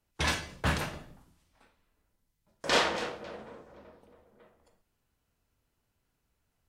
Some sounds I made with the car elevator and metal rubbish lying around.